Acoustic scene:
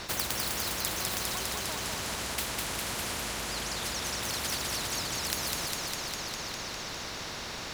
park